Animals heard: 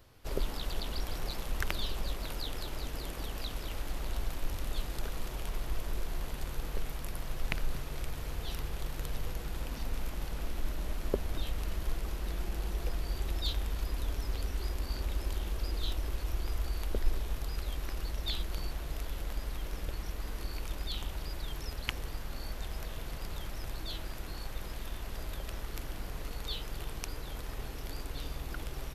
Eurasian Skylark